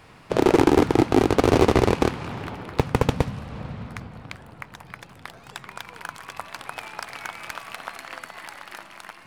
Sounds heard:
crowd, fireworks, human group actions, explosion